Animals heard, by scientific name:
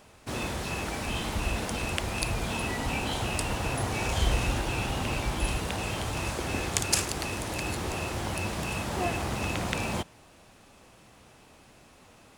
Oecanthus fultoni